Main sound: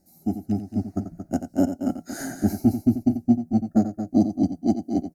laughter